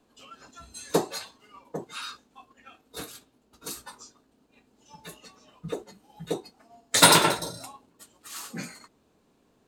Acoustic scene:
kitchen